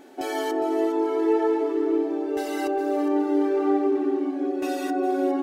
two Malstrom synths. one sweeping and another doing the bright pulsing tone on the 3rds.